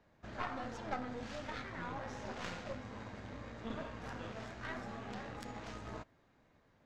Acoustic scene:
cafe